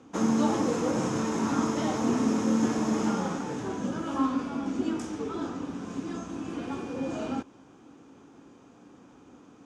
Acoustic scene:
cafe